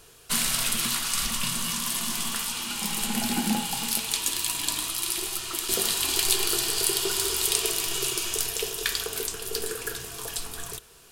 Water Faucet 1
dental, hygiene, water, cleaning